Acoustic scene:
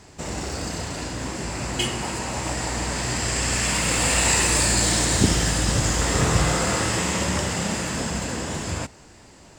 street